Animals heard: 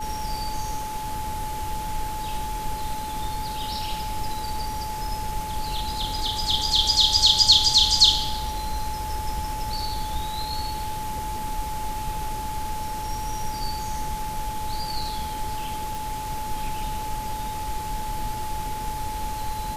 Black-throated Green Warbler, Eastern Wood pewee, Ovenbird, Red-eyed Vireo, Winter Wren